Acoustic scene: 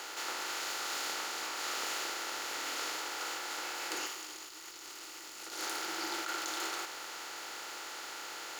restroom